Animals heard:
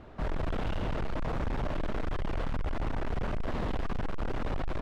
Red-eyed Vireo